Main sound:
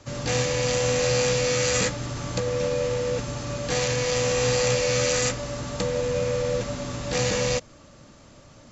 slide rail